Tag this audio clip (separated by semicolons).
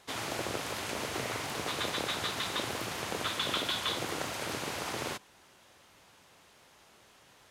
raindrop; Ubud; ambient; terrace; tropics; paddy; frog; Bali; tropical; shower; Indonesia; rice; night; Asia; peaceful; rain; meditation